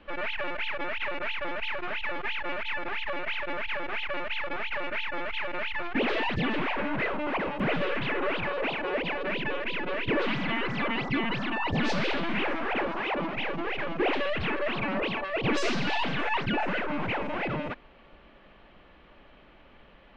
Bleeping 010 (97bpm) very unstable
Sounds created by audio-to-midi feedback loops in Ableton Live.
Quasi-musical sequence.
This sound was created at 97bpm (which affected the Arpegiator speed. Arpegiator step most likely set to 1/12). Please note the tempo of the sound itself may not be 97bpm.
This is an example of a very unstable feedback loop. The sound has a main creaking sequence which is sometimes experiences the addition of 'explosive' notes.
For a more detailed description refer to the sample pack description.
Software and plugins used:
Host: Ableton Live
audio-to-midi conversion: GuitarsynSE by Frettedsynth
main synth: Explor3r Extended by TheLowerRhythm (TLR)
Ableton Live built-in midi effects: Pitch, Scale and Arpegiator
If you want to know more why not send me a PM?
synthesis, feedback-system, The-Lower-Rhythm, GuitarsynSE, deterministic, automaton, TheLowerRhythm, chaotic, synth, audio-to-MIDI, quasi-music, Fretted-Synth, MIDI, MIDI-Effects, automated, VST, feedback, TLR